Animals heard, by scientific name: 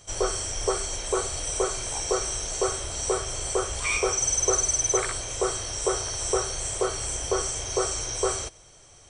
Boana albomarginata, Boana faber, Phyllomedusa distincta